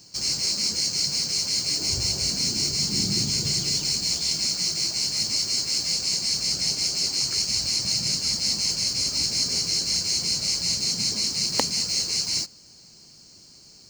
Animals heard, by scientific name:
Cicada orni